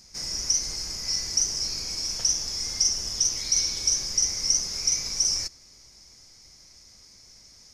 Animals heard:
Dusky-capped Greenlet, Hauxwell's Thrush